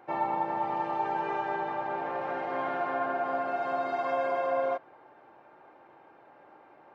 INTRO SDH video background music
I put work by HermanSchmidt and Victorcenusa to chat with each other in this ambient piece having the odd chord accent.
ambient, effect, music, sci-fi, soundscape